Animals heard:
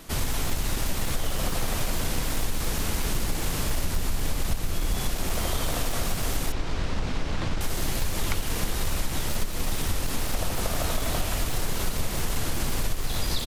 Blue-headed Vireo, Downy Woodpecker, Ovenbird